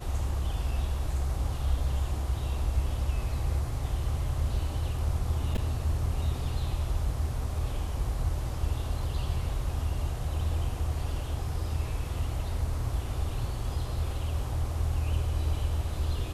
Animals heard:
Red-eyed Vireo